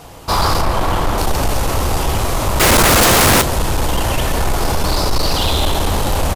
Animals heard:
Magnolia Warbler, Mourning Warbler, Red-eyed Vireo